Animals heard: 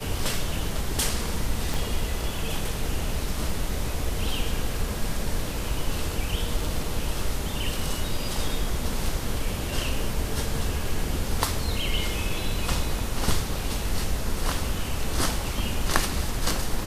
Hermit Thrush, Red-eyed Vireo